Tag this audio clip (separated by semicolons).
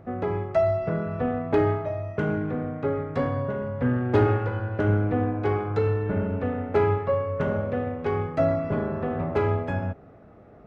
acoustic; loop